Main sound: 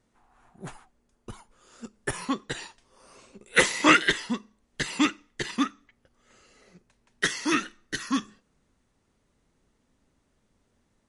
cough